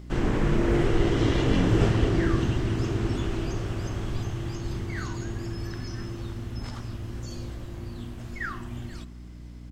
Birds fair outside of Jogjakarta. Java, Indonesia.
- Recorded with iPod with iTalk internal mic.